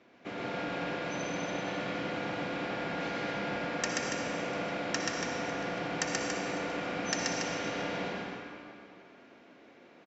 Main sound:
valve